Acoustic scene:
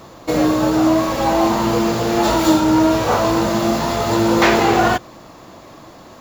cafe